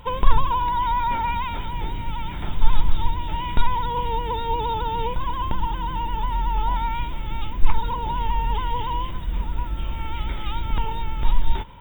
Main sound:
mosquito